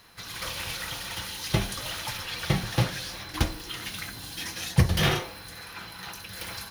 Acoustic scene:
kitchen